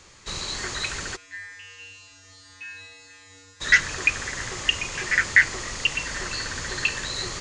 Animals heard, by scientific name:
Boana bischoffi, Boana leptolineata, Elachistocleis bicolor, Physalaemus cuvieri, Sphaenorhynchus surdus